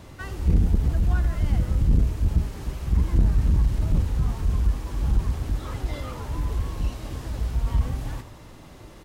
Beach goers and surf
Recorded on Clearwater Beach Florida USA. While doing a story for broadcast I thought, the sounds around me might be helpful to someone somewhere. This was June 10, 2013, about 10:30am. Enjoy.
Clearwater, Florida